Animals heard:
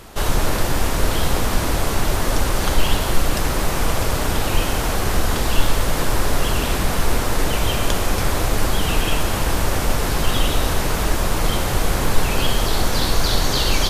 Ovenbird, Red-eyed Vireo